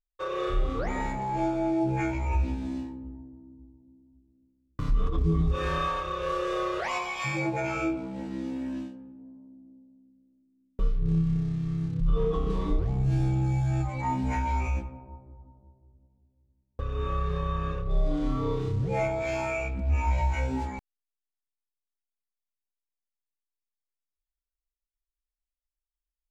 Sci-fi-003
Random scifi sounds created with Zebra2 only.
4 variations included.
robot, sci-fi, sfx, synth